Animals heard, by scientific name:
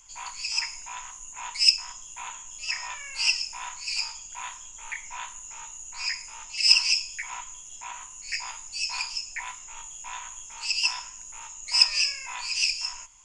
Dendropsophus minutus, Physalaemus albonotatus, Pithecopus azureus, Scinax fuscovarius